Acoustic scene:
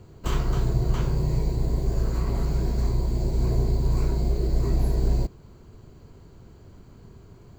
elevator